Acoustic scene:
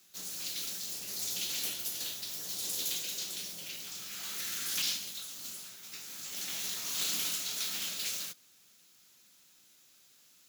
restroom